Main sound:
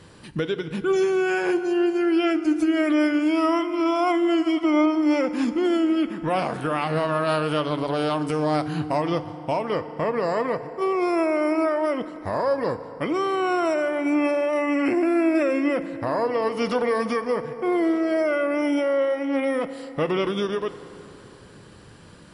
laughter